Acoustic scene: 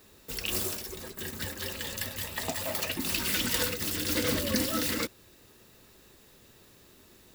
kitchen